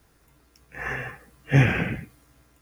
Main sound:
sigh